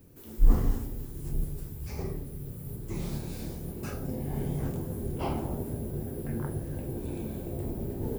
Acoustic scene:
elevator